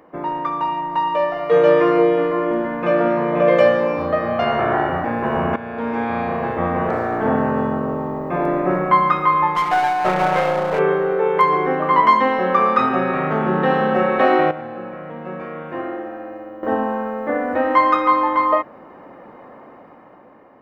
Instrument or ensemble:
solo piano